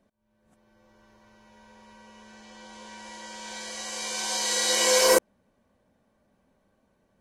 crash1 reverse
crash, cymbal, processed, remix, request, reverse, sfx, whoosh, wierd